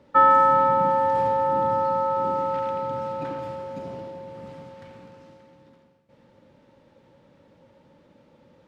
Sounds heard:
percussion, musical instrument, music